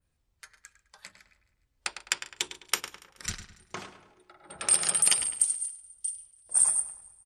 You unlock a chain and pull it off something - a sound effect for an online game I and my nine-year-old brother made:
chain, chains, clatter, clink, jingle, jingling, key, keychain, links, lock-pick, loose, metal, release, tinkle, unchain, unlock